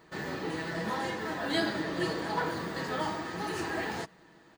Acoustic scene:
cafe